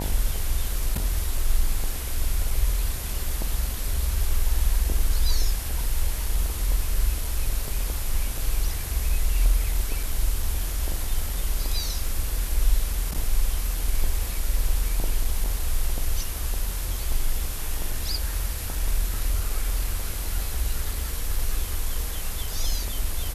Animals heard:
Hawaii Amakihi, House Finch, Red-billed Leiothrix